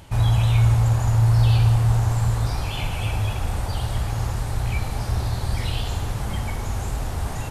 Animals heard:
Black-capped Chickadee, Gray Catbird, Red-eyed Vireo